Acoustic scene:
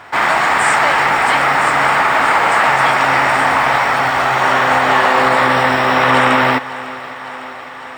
street